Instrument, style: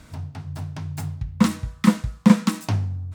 drum kit, rock